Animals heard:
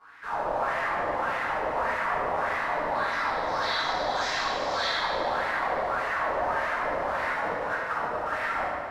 Ovenbird